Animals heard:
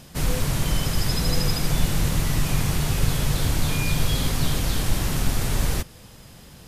Dark-eyed Junco, Hermit Thrush, Mourning Dove, Ovenbird